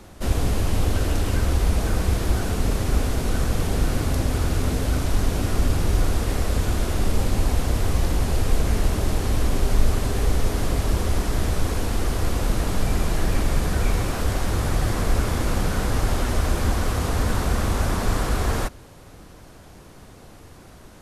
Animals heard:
American Crow